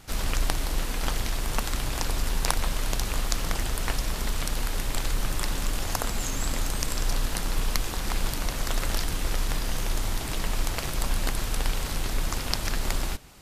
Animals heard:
Black-and-white Warbler